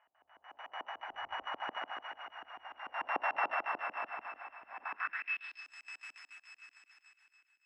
snake-like sound done by whistling close to a micro.
beatbox, snake, whistle